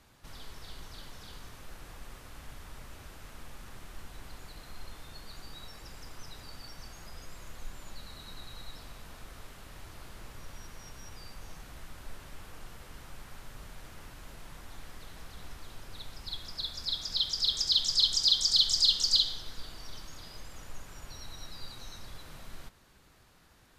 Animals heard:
Black-throated Green Warbler, Ovenbird, Winter Wren